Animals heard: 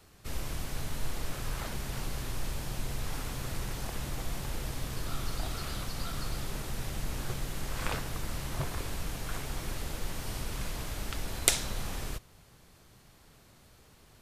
American Crow, Ovenbird